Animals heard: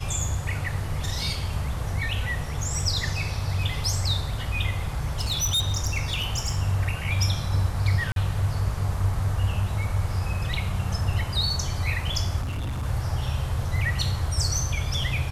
Gray Catbird, Northern Cardinal